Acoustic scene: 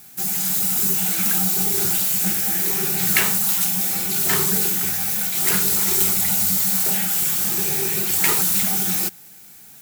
restroom